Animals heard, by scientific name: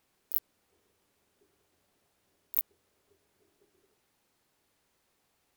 Phaneroptera nana